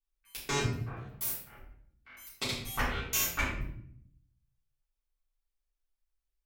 BuzzBleeps 125bpm05 LoopCache AbstractPercussion
Abstract Percussion Loop made from field recorded found sounds
Loop, Percussion, Abstract